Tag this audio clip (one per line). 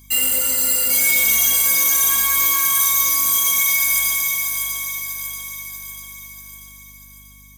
ambient
background
deep
effect
emergency
futuristic
fx
hover
impulsion
pad
Room
sci-fi
sound-design
space
spaceship
starship